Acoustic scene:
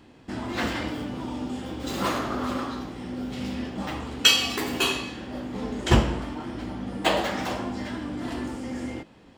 cafe